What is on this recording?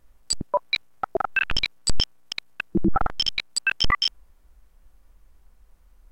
Really glitched out clicks and pops from a Nord Modular and other effects.
beep, click, digital, electribe, glitch, modular, noise, nord, pop, sound-design, synth